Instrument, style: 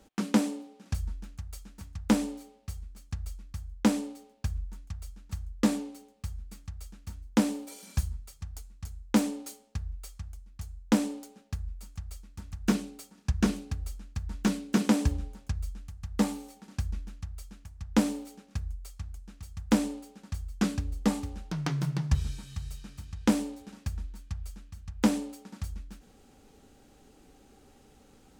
drum kit, rock